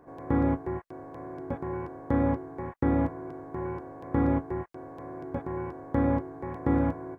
Sounds like Mujuice's piano.
edited, piano, processed, sampling